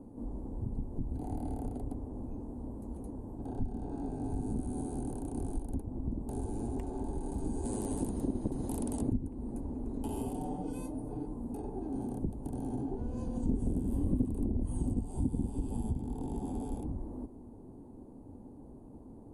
thuja squeaking in wind3
thujas squeaking in the wind and rubbing against a wooden fence not-processed. recorded with a simple Olympus recorder
tree, thuja, squeak, wind